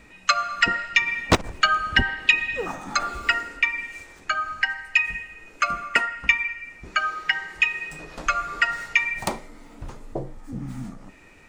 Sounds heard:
phone ringing